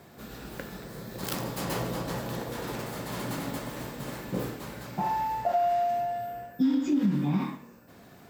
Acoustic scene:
elevator